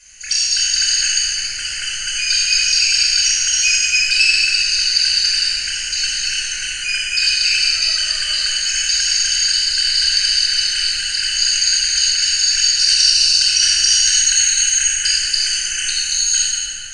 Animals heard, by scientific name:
Dendropsophus nanus, Leptodactylus podicipinus, Physalaemus albonotatus